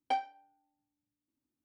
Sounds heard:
bowed string instrument, musical instrument, music